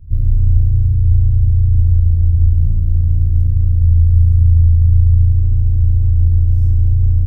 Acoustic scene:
car